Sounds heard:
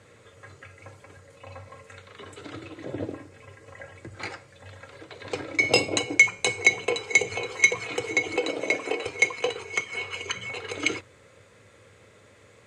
coffee machine, cutlery dishes, running water